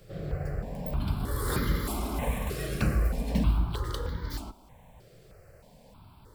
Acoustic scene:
elevator